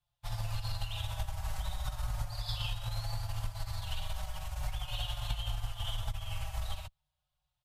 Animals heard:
Eastern Wood pewee, Red-eyed Vireo, Scarlet Tanager